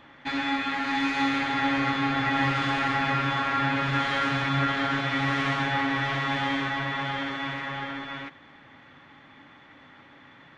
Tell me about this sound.
spooky dark pad
dark choir pad spooky
choir, dark, pad, spooky